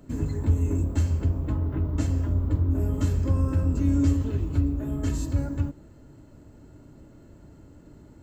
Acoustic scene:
car